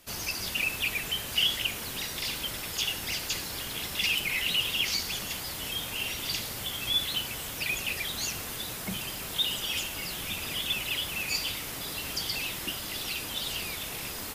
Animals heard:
Mariqua Sunbird